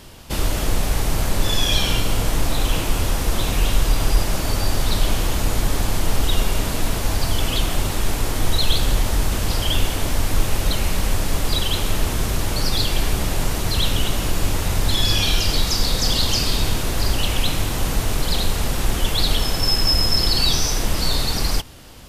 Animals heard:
Black-throated Green Warbler, Blue Jay, Ovenbird, Red-eyed Vireo